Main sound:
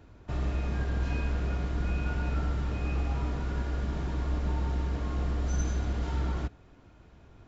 fan